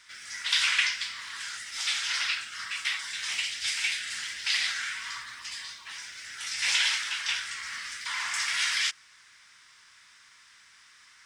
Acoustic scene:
restroom